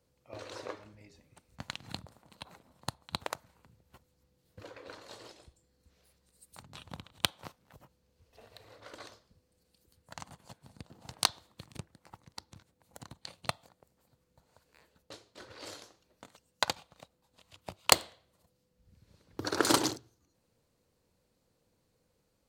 Lego Bricks Clicking and Mixing
Lego bricks clicking together and being stirred and moved around in a box. Microphone: Rode NTG-2. Recording device: Zoom H6.
clack, clacking, click, clicking, lego, legos, pile-of-legos